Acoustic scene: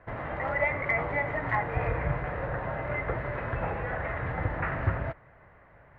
subway station